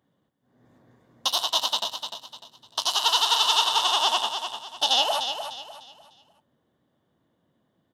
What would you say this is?
This is a very happy goat. Enjoy 😊
barn, farm